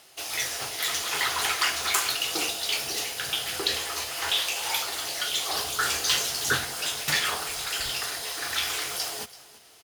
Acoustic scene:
restroom